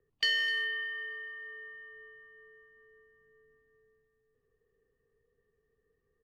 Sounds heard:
bell